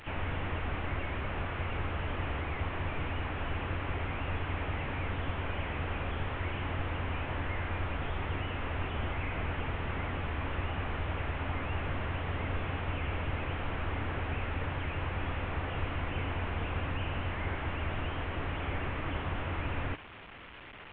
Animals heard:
Black-headed Grosbeak